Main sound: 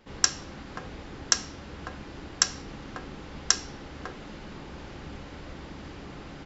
valve